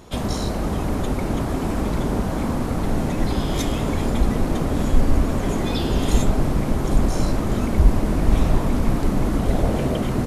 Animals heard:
Common Grackle, Red-winged Blackbird